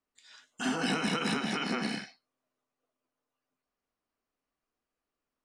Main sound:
throat clearing